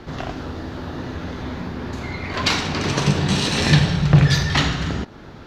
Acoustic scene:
elevator